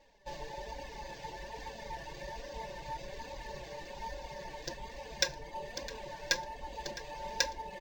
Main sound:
valve